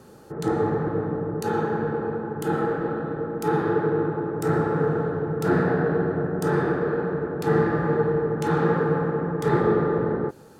Clock Horror (One Shot)
fear, Eery, Sinister, Clock, Ambient, Slowly, Ticking, tick, Sounddesign, Swell, Spooky, slow, Creepy, Atmosphere, Horror, Terror, Scary, Dark, Evil